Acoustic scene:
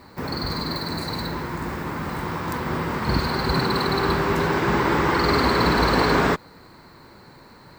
street